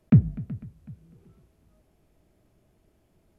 bumbling around with the KC2